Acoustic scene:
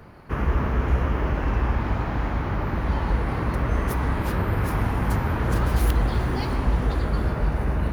residential area